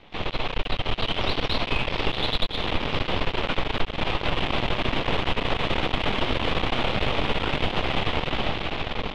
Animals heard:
Fox Sparrow